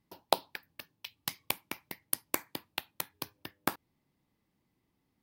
This sound represents a clap. When we want to show that we are proud of an action or a speech, we usually applaud. So I tried to transmit this action.